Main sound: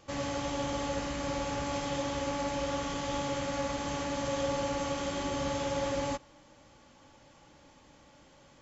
fan